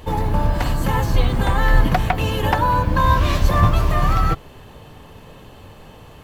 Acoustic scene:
car